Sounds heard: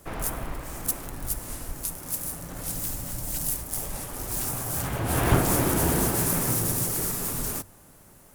ocean, water